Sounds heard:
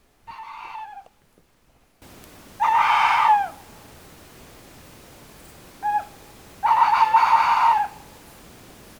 bird, wild animals, animal